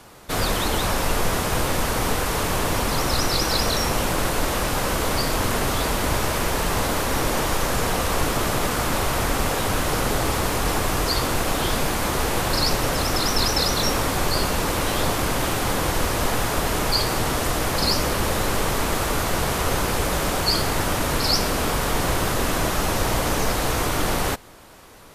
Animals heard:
Dusky Flycatcher, MacGillivray's Warbler